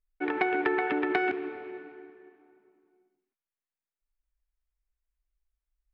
Triplets delay
This is a simple loop of me playing some nice triplet delay textures on guitar. This is a stereo file with 2 guitars panned on the right and left, playing the same pattern in different octaves, offering a nice atmosphere. This was recorded with a Hagstrom F200P (awesome P90 style pickups) on a VOXAC15, using a BOSS DD7 for the delay and a Beheringer Reverb Unit (yeah, I love the lo-fi sound of that cheap box!)